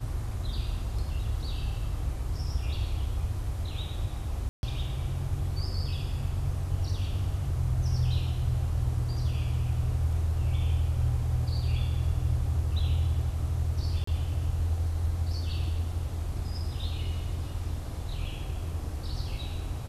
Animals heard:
Red-eyed Vireo